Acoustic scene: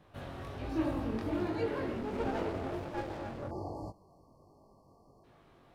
crowded indoor